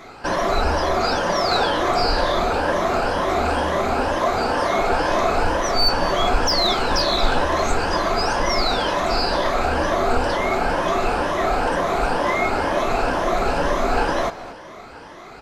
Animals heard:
Rufous-collared Sparrow, Yellow-backed Oriole